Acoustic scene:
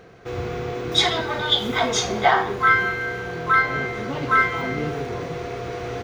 subway